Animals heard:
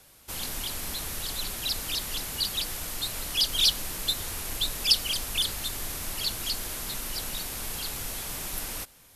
House Finch